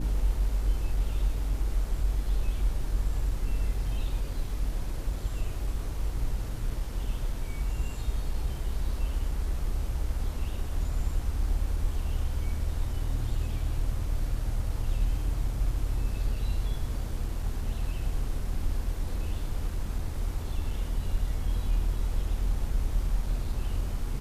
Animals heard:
Golden-crowned Kinglet, Hermit Thrush, Red-eyed Vireo